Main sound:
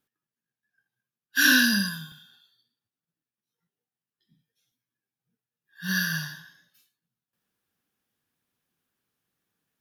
sigh